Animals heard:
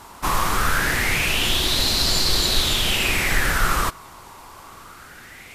Golden-crowned Kinglet